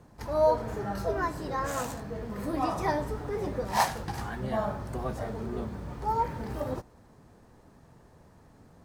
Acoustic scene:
restaurant